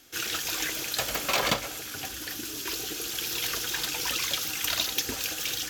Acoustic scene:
kitchen